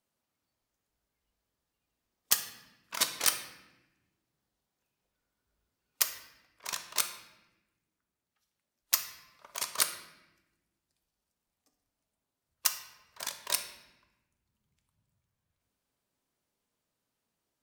Winchester 1873, cock and dry fire
Cocking and dry-firing a 1873 Winchester rifle